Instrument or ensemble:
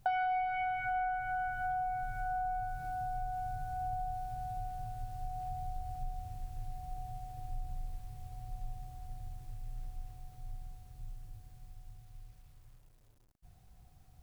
grand piano